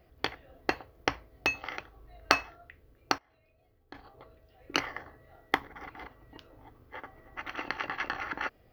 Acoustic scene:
kitchen